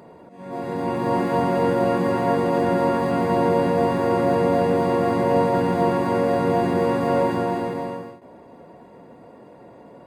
Really cool smooth pad synth
cool, pad, smooth, synth